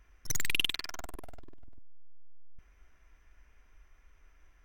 game creature
alien, creature, game, monster, ufo